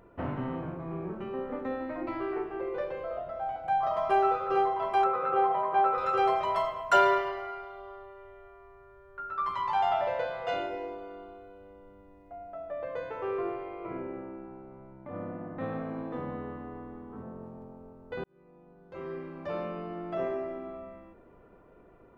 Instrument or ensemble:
solo piano